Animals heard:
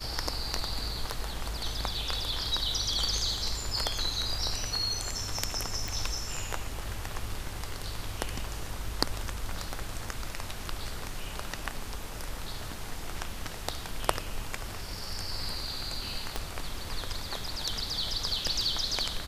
Ovenbird, Pine Warbler, Scarlet Tanager, Winter Wren